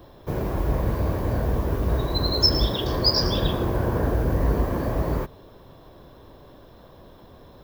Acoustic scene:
park